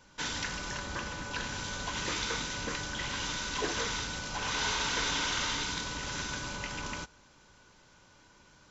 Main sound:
pump